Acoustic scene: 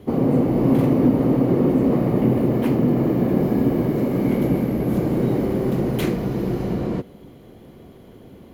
subway